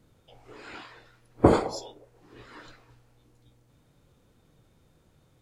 Some fireworks sounding through my window. I recorded this from my desk, since there wasn't time to walk outside and record it.
atmosphere, field-recording